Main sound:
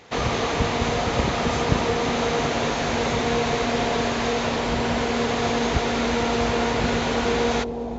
fan